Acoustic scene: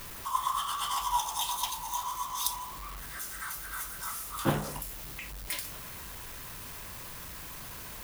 restroom